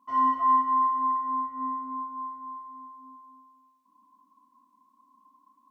Recorded bell processed to use as an instrument.
I took this sample into Melodyne and moved all of its frequencies into "C" range. This gets rid of harmonics and makes the sample well-suited to use as a musical instrument.
I prefer the original sample for some purposes. Unprocessed, it has a richer sound. And I also truncated to get rid of a tricky bit I couldn't fix. And I combined stereo tracks into mono, since that works better for an instrument where one wants to control panning inside of a composition.
So as a pure sound effect, I recommend the original. This version is just useful as an instrument.
bell, clang, instrument, melodic